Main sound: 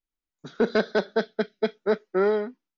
laughter